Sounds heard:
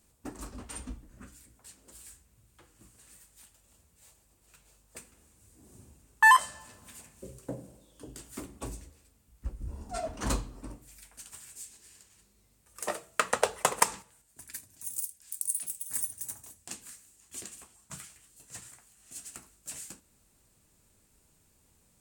bell ringing, door open close, footsteps, keychain